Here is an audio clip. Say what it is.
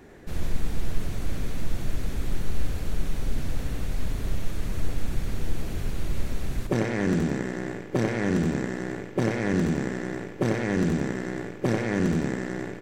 tv channel noise
noise, white